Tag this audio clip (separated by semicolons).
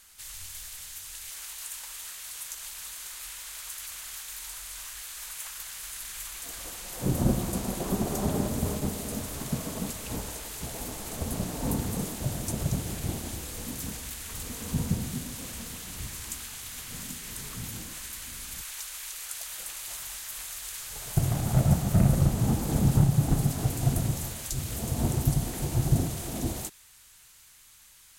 Lightning; Rain; Storm; Thunder; Thunderstorm; Weather